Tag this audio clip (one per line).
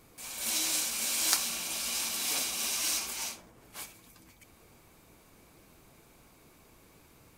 class
intermediate
sound